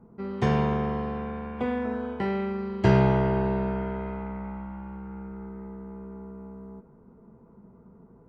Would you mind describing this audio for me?
short slow piano piece. i made this in Garageband.